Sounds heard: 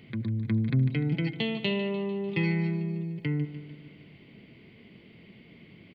electric guitar, guitar, plucked string instrument, musical instrument, music